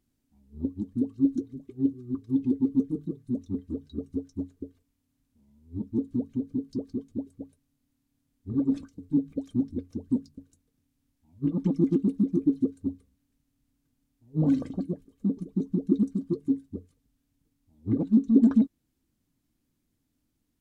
fish speaking to diver
Very big fish tries to present himself to human diver. No answer from human.
office, ships, jobs, mystery, home, fantasy